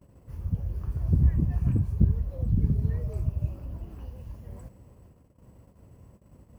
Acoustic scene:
park